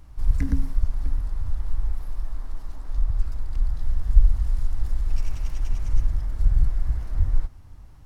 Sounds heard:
wind